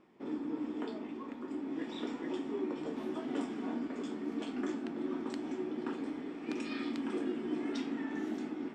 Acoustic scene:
park